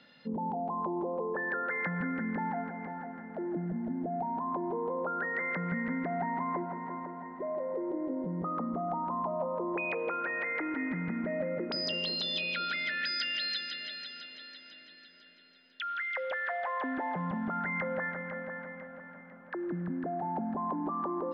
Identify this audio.
A lighthearted bit of synth sound called Space Arp played in F.